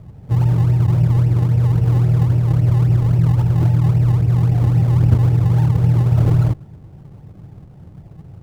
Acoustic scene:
restroom